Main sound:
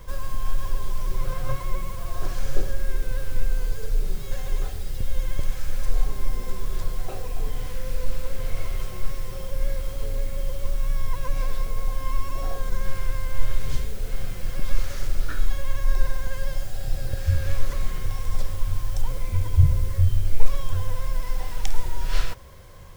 mosquito